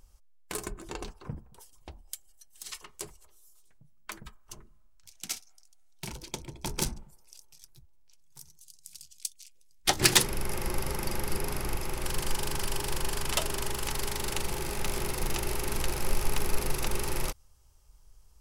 Projectionist and his Analog Movie Projector
analog, cinema, cinematography, effect, fx, movie-projector, projectionist, sfx, sound-design, sound-effect